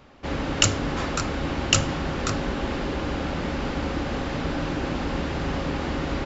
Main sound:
valve